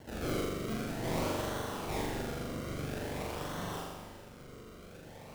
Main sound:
sniff